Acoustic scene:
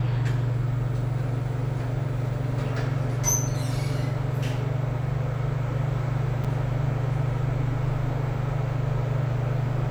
elevator